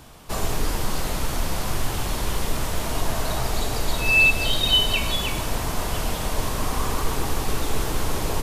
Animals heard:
Hermit Thrush, Ovenbird